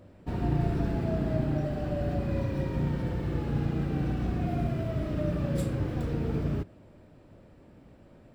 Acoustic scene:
subway